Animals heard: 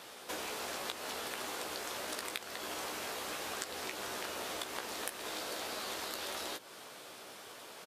Ovenbird